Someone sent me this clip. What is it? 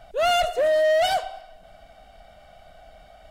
It's a scream